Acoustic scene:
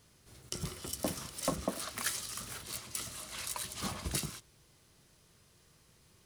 kitchen